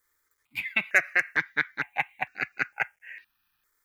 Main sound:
laughter